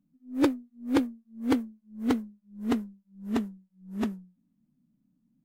Tom Forward Backward loop fading out
fade, loop, out, tom